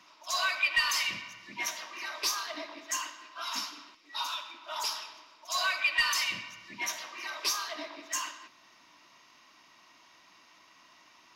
picked one chant, filtered and looped up to 3min.